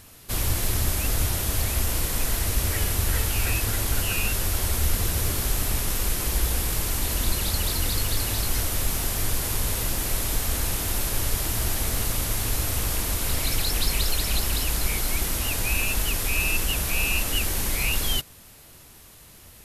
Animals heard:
Chinese Hwamei, Erckel's Francolin, Hawaii Amakihi